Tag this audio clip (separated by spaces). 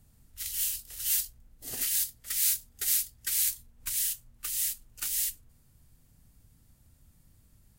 sweeping falling cleaning broom sweep